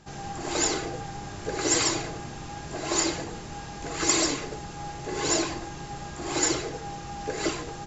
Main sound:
slide rail